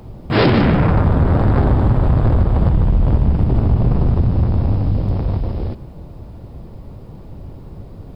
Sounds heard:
explosion